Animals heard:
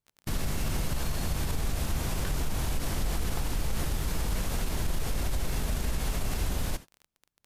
Black-throated Green Warbler, Red-breasted Nuthatch